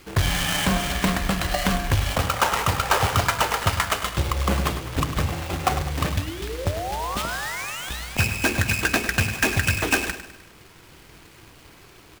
Optigan Drums MG Reel
The second in our series of classic hardware drum sounds, this Reel of 17 drum patterns were taken from our collection of discs for the Optigan!
Designed by Mattel and available from 1971-1976, the Optigan was an organ that used an optical playback system to interpret drawings made on clear discs as sounds. These sounds included organs, guitars, voices and, in some cases, drum loops.
The 17 drum patterns in this Reel exist as individual Splices, all formatted to loop at the same rate— patch EOSG to your favorite clock divider/multiplier and create new rhythms and sequences based around the Optigan loops!
As always, experiment and have fun!
Be sure to check out our Reel of drum patterns from the Casio SK-1 as well:
For more information on the Morphagene, head to our website: